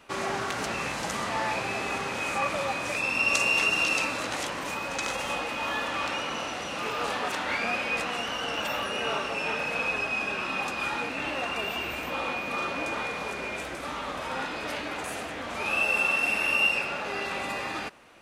people shouting slogans (in Spanish), whistling and making all types of noises. Recorded during a demonstration at Paseo del Prado (Madrid) against cuts in research budget by the Spanish Government. Main slogan: "Investigar es trabajar" (Research is hard work). Olympus LS10 internal mics.